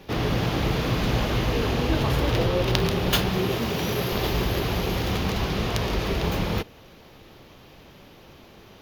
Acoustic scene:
bus